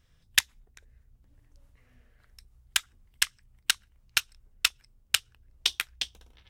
bottle cap
Som de tampinhas de garrafa batendo. Gravado em um microfone condensador de diafragma grande para a disciplina de Captação e Edição de Áudio do curso Rádio, TV e Internet, Universidade Anhembi Morumbi. São Paulo-SP. Brasil.